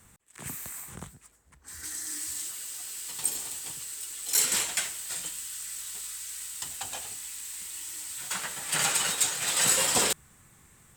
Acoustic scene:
kitchen